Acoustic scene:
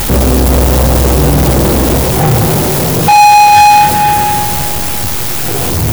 elevator